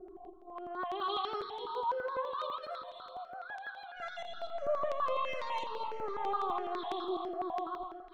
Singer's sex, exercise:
female, scales